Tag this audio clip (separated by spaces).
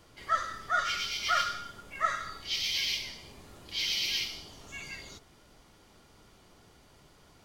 birds georgia insects morning north-georgia summer trees woods